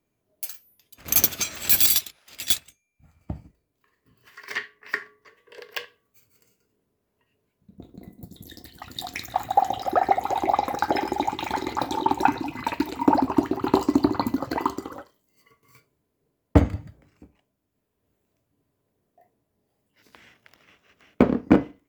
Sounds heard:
cutlery dishes, running water